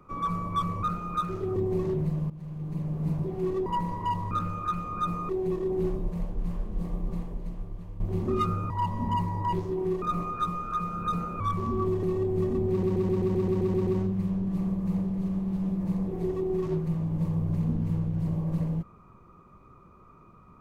A raw random data noise with effects extracted from computer random data